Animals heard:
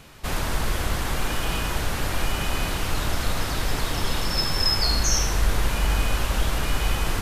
Black-throated Green Warbler, Ovenbird, Red-breasted Nuthatch